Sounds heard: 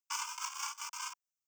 whispering, human voice